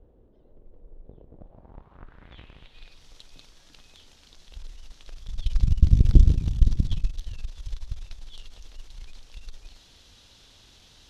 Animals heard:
Hawaii Amakihi, Red-billed Leiothrix